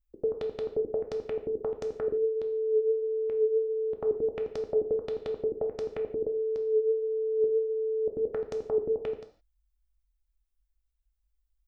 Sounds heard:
telephone, alarm